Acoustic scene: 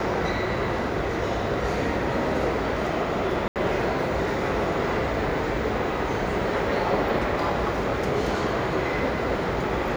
crowded indoor